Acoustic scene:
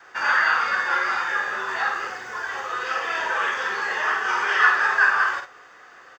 crowded indoor